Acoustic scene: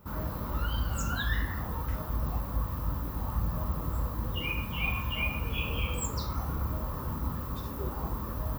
park